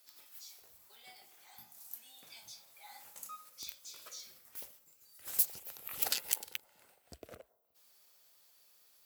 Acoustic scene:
elevator